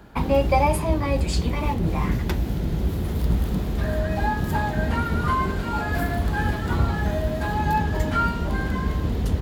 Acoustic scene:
subway